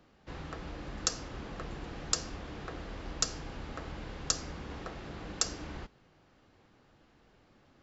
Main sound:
valve